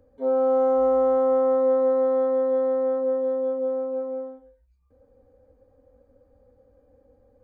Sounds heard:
wind instrument and woodwind instrument, musical instrument, music